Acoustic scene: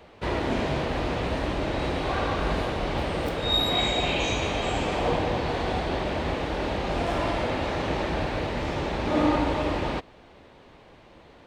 subway station